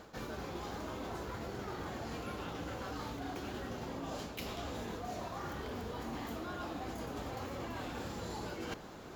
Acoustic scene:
restaurant